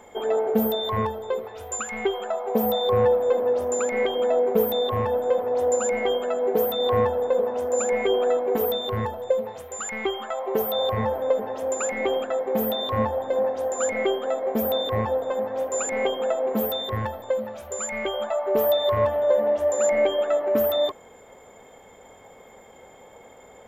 loop electro base
base, electro, house, loop, techno